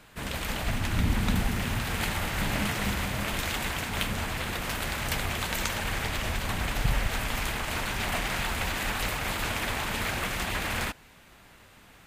rain and thunder in town2
Heavy raindrops and distant thunders recorded on my veranda with some street noise in Cologne in July 2006. Unfortunately there is a constant beep at about 8700 hz. OKM Binaurals to Marantz PMD671.
rain, water, nature, town, street, drop, field-recording, weather, thunder